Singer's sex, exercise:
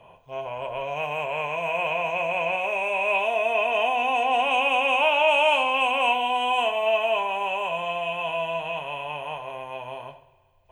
male, scales